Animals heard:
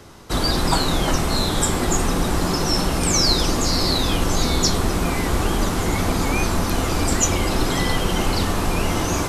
Rufous-collared Sparrow, Yellow-backed Oriole